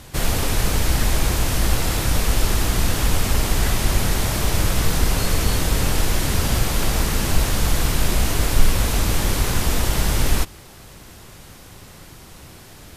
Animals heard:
Black-throated Green Warbler